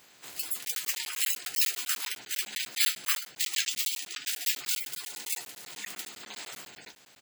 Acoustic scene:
kitchen